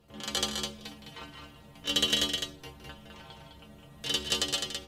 Creaking floorboards 01
Creak, Floor-boards, Sound